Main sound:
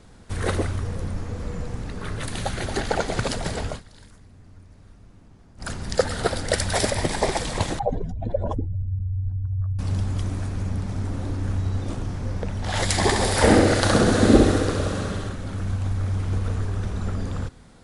bird chirp